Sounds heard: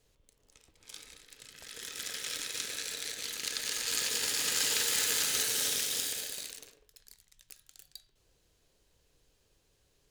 rattle (instrument), percussion, musical instrument, music